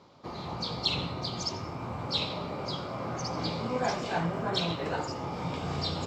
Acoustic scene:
residential area